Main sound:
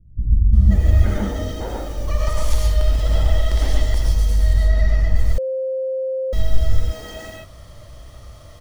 mosquito